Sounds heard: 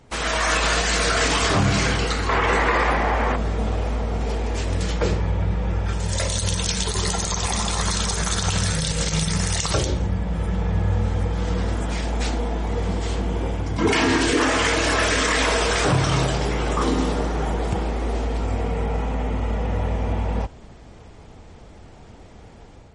running water, toilet flushing